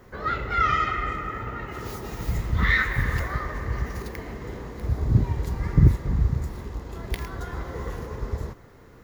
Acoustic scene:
residential area